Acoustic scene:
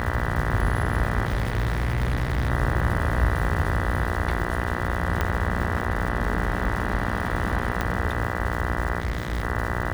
street